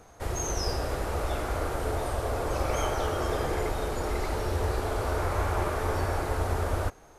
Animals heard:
Red-winged Blackbird, Song Sparrow